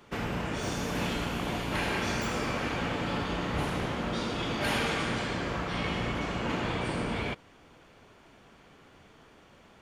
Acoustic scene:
subway station